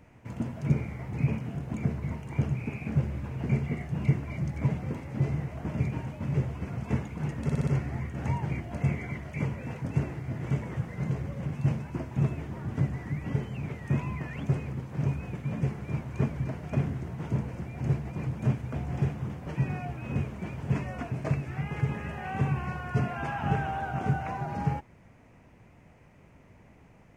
03-Carnival Band Ambience
Carnival in Copenhagen 9. juni 1984. Ambience recorded in mono on Nagra IS with a dynamic microphone, 3 3/4 ips. An amateur samba band plays in the street, several spectators are heard as well.
ambience, Carnival, samba-band, spectators